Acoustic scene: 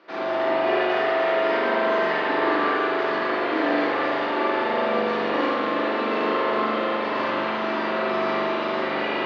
cafe